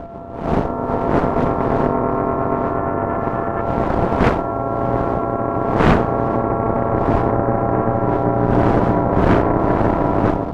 music of the otherside
I wanted to test out my new electric piano. so i did a little melody, added some effects in audacity and bam! i created a very strange and eerie melody.
use it for for videos, games, i don't care. Just credit is all i ask.